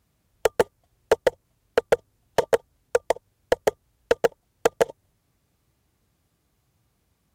Sound of a horse galloping made with two paper cups.
This sound clip was recorded using the LAB (Learning Audio Booth)
horse, trotting